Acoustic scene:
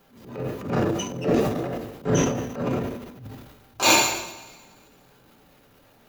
kitchen